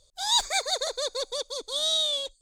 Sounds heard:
laughter, human voice